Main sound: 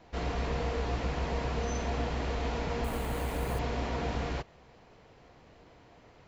fan